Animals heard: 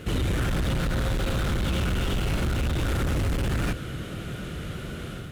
American Crow, Red-eyed Vireo, Veery